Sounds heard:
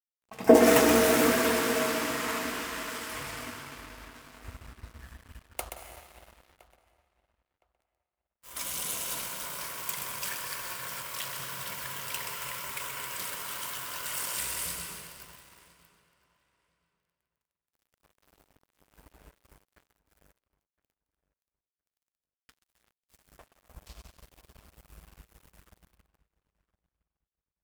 footsteps, light switch, running water, toilet flushing